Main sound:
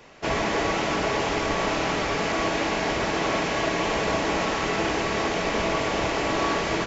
fan